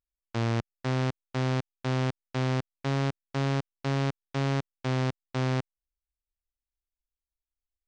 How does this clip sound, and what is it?
Dance Bass
I hope this is usable.
FL Studio 12 -> Harmor -> Default.
Tempo: 120bpm.
bass, dance, electro, electronic, harmor, loop, synth